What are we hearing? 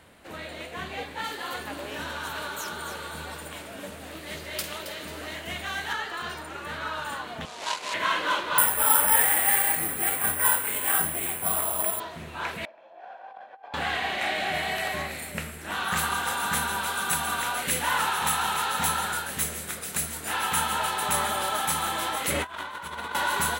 southern Spanish christmas chorus singing in the street, some percussion, and other voices / coro de campanilleros cantando en la calle, panderetas y otras voces